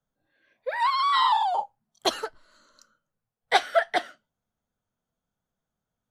Monster/Zombie & Coughing sounds
solo, coughing, creature, cough, roar, horror, growl, beast, monster, zombie, undead, snarl, voice, dead-season, scary